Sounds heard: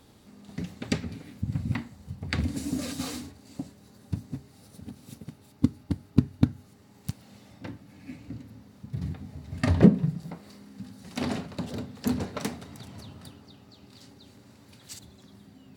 wardrobe drawer open close, window open close